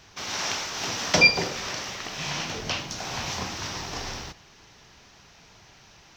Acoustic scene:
elevator